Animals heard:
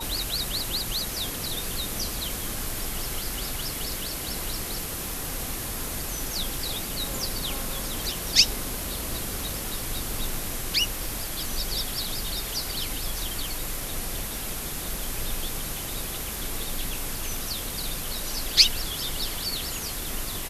Hawaii Amakihi, House Finch, Yellow-fronted Canary